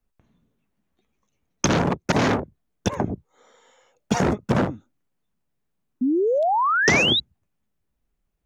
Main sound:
cough